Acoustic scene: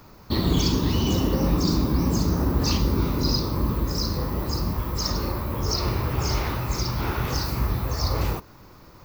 park